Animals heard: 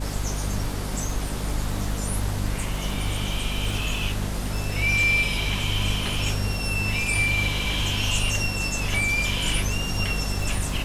Chestnut-capped Brushfinch, Yellow-headed Caracara